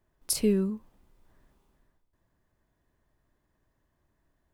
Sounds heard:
female speech and woman speaking, speech, human voice